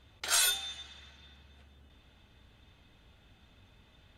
Fifth recording of sword in large enclosed space slicing through body or against another metal weapon.